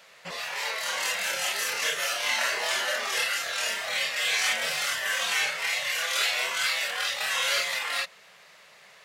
nails scratching sped up
I'm not sure what happened here, but this used to be the sounds of my nails scratching the plastic back of a chair. I isolated a region and then tried to speed it up in classic mode, but maybe it was accidentally free mode? Who knows.
noise, creepy, experimental, logic-pro-9, ghosts, future, artifacts, strange, weird, corrupt-file, sinister, spooky, abstract, scary, freaky, haunted, terror, aliens